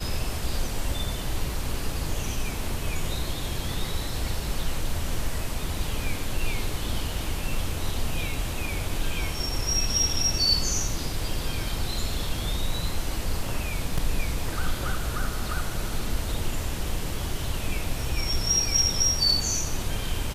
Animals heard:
American Crow, Black-throated Green Warbler, Dark-eyed Junco, Eastern Wood pewee, Tufted Titmouse